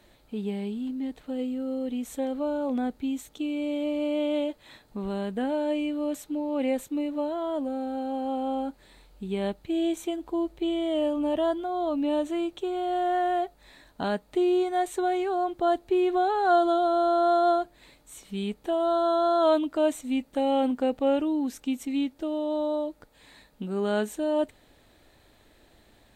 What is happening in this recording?
Mama`s songs